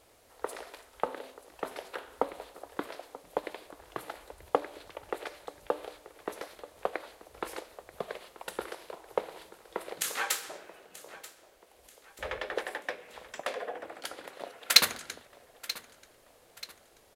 FootSteps in a Concrete Corridor 1
some foot steps in a concrete corridor.
i tried to reduce the noise a bit,
but i couldn't manage to remove it completely without losing too much of the quality.
recording equipment: zoom h4n
door-open, concrete, corridor, foot-steps, walk, paces, steps, door-shut